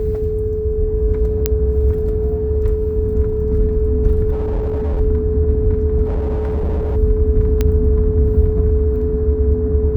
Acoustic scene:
car